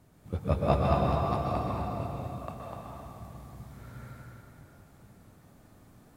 Muhuhuhaha Male Adult Laugh vampire psycho evil mean Dracula imp demon
Classic 'muhuhuhaaa' evil male laugh.